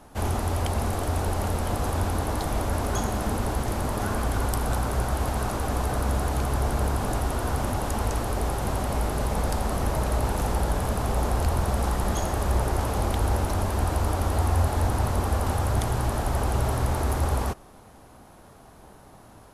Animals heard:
Downy Woodpecker